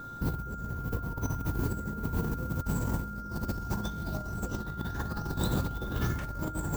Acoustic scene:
residential area